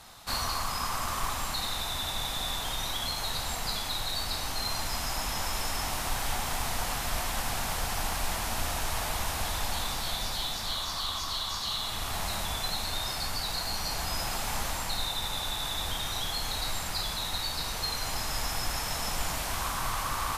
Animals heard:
Hairy Woodpecker, Ovenbird, Winter Wren